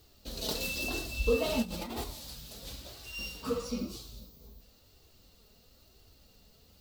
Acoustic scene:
elevator